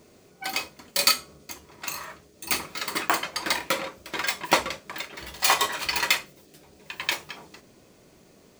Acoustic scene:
kitchen